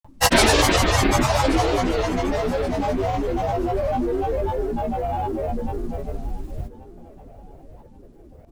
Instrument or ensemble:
clash cymbals